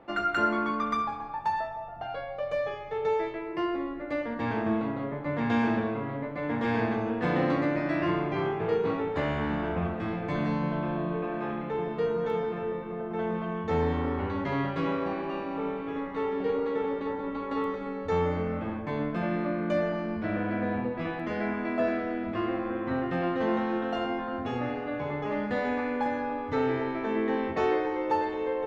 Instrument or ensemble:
solo piano